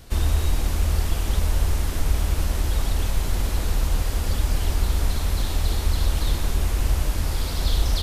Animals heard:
Eastern Wood pewee, Ovenbird